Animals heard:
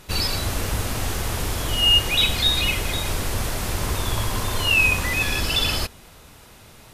Hermit Thrush, Orange-crowned Warbler